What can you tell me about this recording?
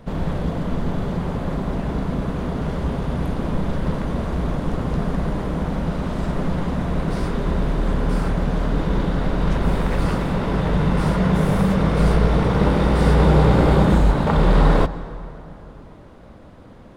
A sound of a bus passing by at the busstation.